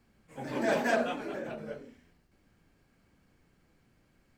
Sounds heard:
chuckle and chortle, laughter, human voice